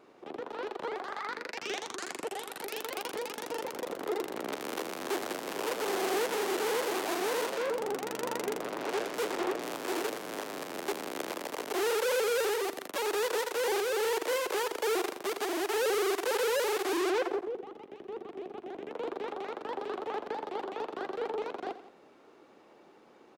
Blabber Glitch
Strange changing voice-like glitchy sounds devolving and becoming a quirky beat, made on the VCV Rack modular synth by modulating the volume and delay of an oscillator with another oscillator, and vice-versa.
beat, digital, electronic, glitch, harsh, modular, noise, synth, voice